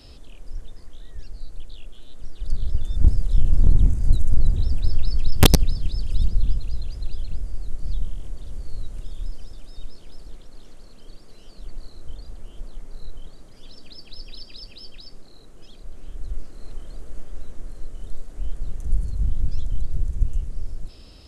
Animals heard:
Chinese Hwamei, Eurasian Skylark, Hawaii Amakihi